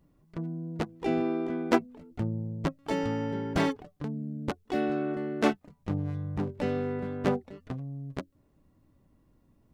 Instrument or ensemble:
acoustic guitar